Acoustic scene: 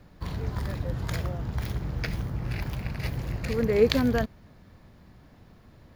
park